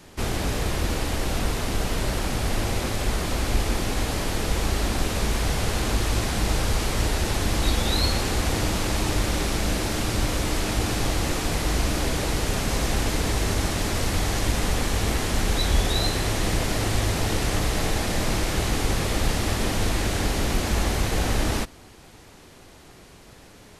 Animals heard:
Eastern Wood-Pewee